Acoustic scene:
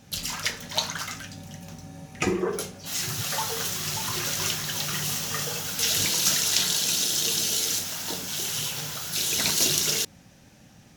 restroom